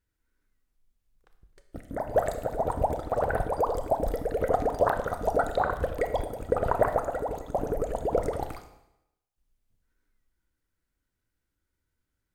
14-1 Bubbles close
Bubbles in water
CZ, Czech, Panska, bubbles, glass, water